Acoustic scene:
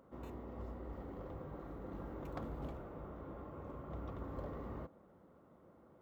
car